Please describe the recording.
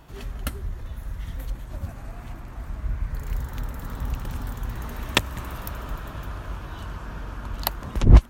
While biking across campus, I shift my gears and wait for traffic to pass as I coast down the road.